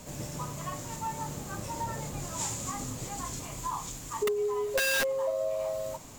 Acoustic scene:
elevator